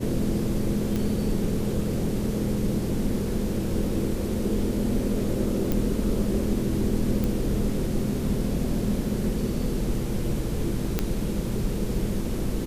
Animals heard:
Black-throated Green Warbler